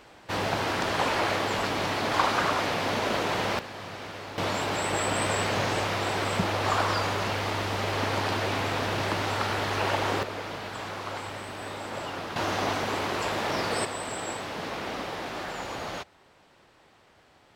10.River-Foyers-Banks
Recording of the river Foyers not far from Loch Ness. You can hear the water splashing on the banks of the river and the waves on the shore of the loch.
birds, river, water, field-recording